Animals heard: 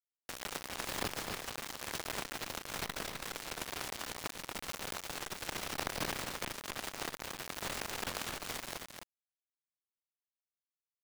Hawaii Amakihi